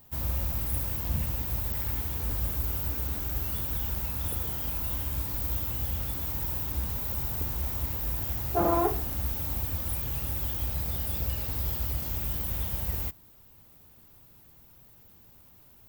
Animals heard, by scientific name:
Pholidoptera femorata